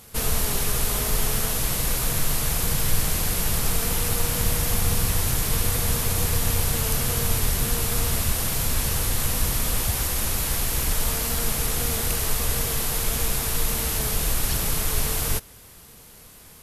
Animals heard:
Hawaii Amakihi